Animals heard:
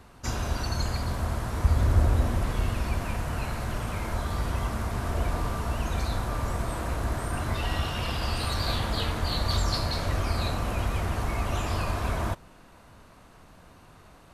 Baltimore Oriole, Gray Catbird, Red-winged Blackbird